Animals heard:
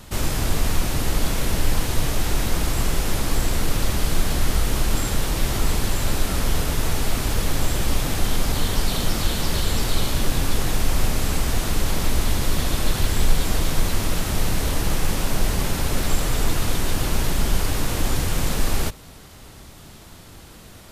Ovenbird